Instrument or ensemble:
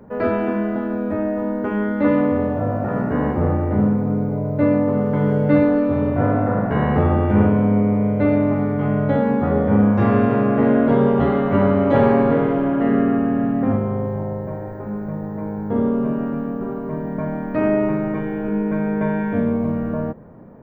solo piano